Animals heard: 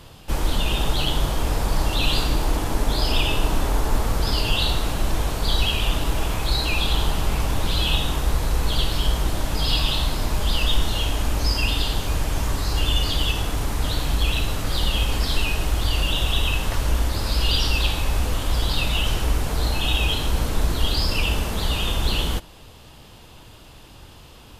Black-and-white Warbler, Red-eyed Vireo